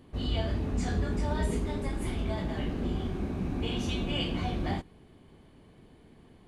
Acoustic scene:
subway